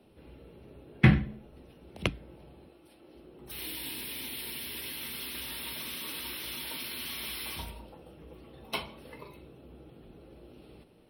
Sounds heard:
light switch, running water